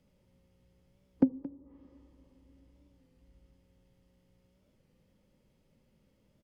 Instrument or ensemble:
electric guitar